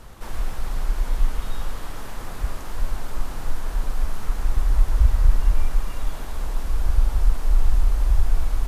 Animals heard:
Hermit Thrush